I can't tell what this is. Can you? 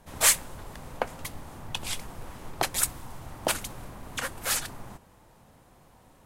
squeaky shoes
steps, foot, footstep, shoes, squeaky